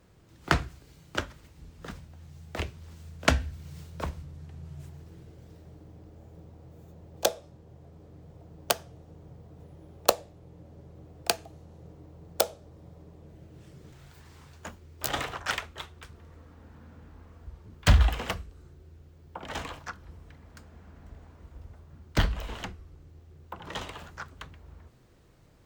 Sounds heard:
footsteps, light switch, window open close